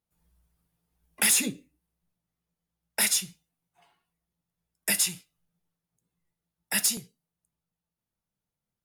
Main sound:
sneeze